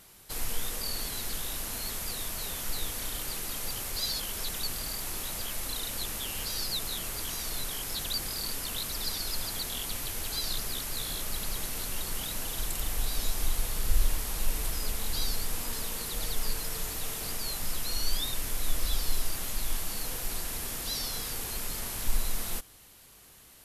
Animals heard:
Eurasian Skylark, Hawaii Amakihi